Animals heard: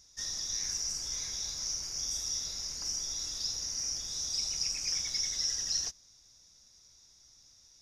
Black-faced Antthrush, Gray Antbird, Straight-billed Woodcreeper